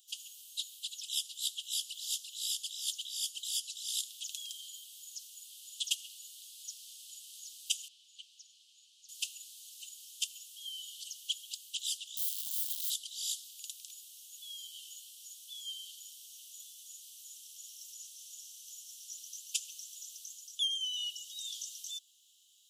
birds traffic
Traffic in the background while recording birds during early morning walk through a nature trail with the Olympus DS-40/Sony Mic.
animal, bird, birdsong, field-recording, song, traffic